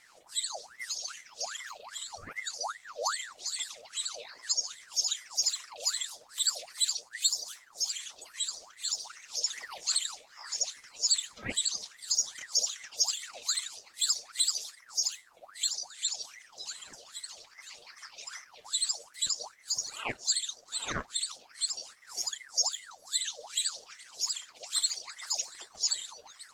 I recorded the birds in my garden using xiaomi redmi note 4 smartphone and an edutige ETM-001 microphone
nature, ambiance, spring, forest, garden, ambience, birds, ambient, field-recording